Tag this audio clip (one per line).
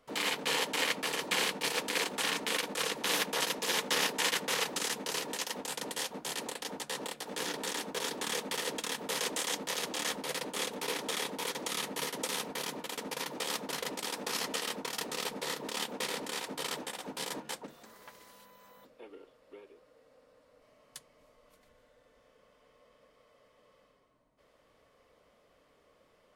print
braille
embosser
paper